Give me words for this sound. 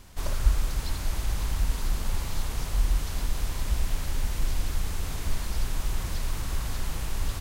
Gunfire in the distance 01
Recorded in the fields, close to my garden an almost quiet night. In this recording you can hear gunfire from the local fireing course, a couple of kilometers away. It's a clear day and not too windy, so the sound travels quite nice, as you can hear. There's also some noise in the background, from a farmer who's harvesting, some cars and a lot of birds.
This was recorded with a TSM PR1 portable digital recorder, with external stereo microphones. I haven't edited this soundclip on purpose. Noisereduction is doing harm to the gunshots, so i decided to leave it as it is.